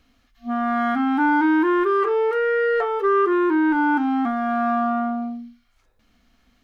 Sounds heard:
wind instrument and woodwind instrument, musical instrument, music